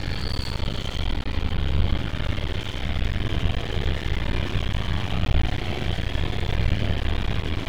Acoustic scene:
residential area